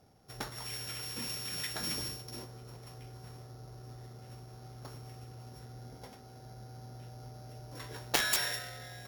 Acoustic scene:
kitchen